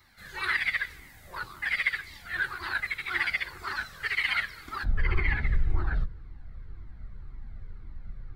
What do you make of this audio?
Croaking frogs or toads. Swamp in the city park.
Recorded: 2015-06-25
Recorder: Tascam DR-40
frog, croaking, toad, croak, swamp, frogs, toads, pond